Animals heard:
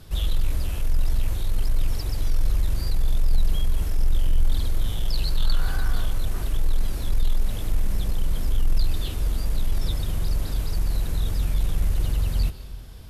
Eurasian Skylark, Hawaii Amakihi